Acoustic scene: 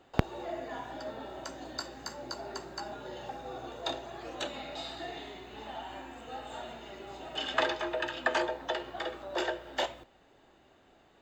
cafe